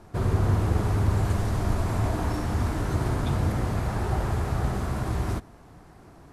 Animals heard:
Red-winged Blackbird